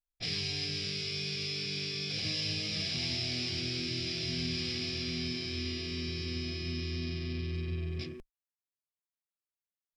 2 guitar hold loop1
190, bpm, groove, guitar, hardcore, heavy, loops, metal, rock, rythem, rythum, thrash